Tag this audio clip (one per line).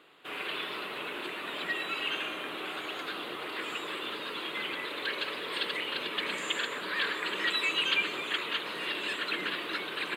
agelaius-phoeniceus
sherman-island